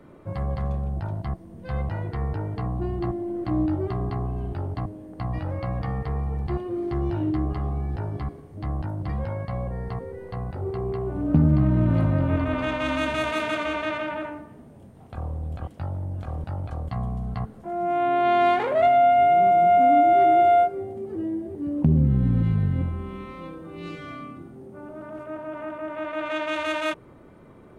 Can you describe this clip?
Jazz Improvisation
Fusion, Indie, Jazz